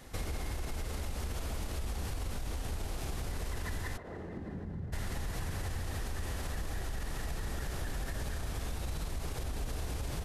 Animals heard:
Pileated Woodpecker